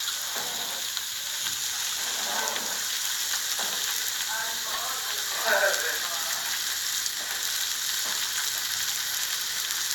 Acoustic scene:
restaurant